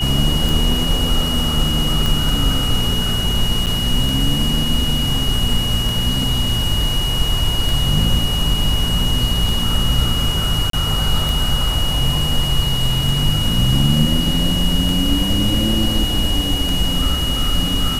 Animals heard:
American Crow